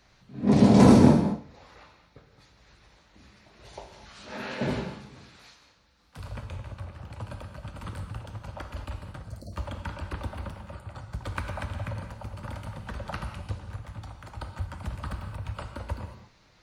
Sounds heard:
keyboard typing